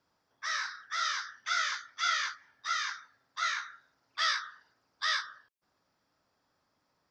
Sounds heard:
crow, bird, wild animals, animal